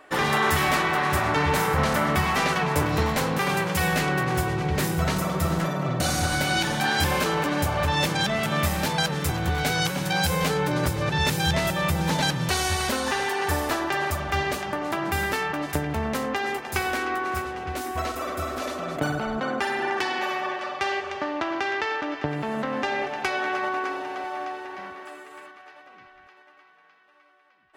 OHC 495 - Clouds
Clouds Acoustic Electronic Guitar Flying Glitch Experimental Vocoder
Electronic, Flying, Acoustic, Clouds, Vocoder, Guitar, Glitch, Experimental